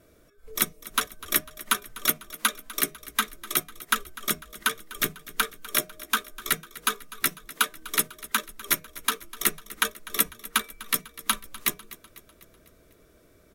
Old Clock Pendulum
This is the sound of an old clock and it's pendulum swinging back and forth. Recorded with a Sound Devices MixPre 3ll in stereo with a pair of Audio Technica AT943 microphones.